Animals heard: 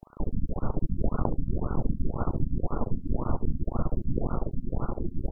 Blackburnian Warbler, Chestnut-sided Warbler, Mourning Warbler, Red-eyed Vireo, Wood Thrush